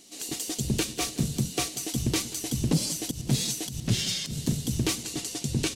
another jungle drum beat....twisted chopped bounced cut